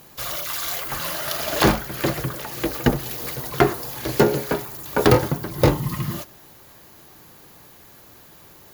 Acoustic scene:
kitchen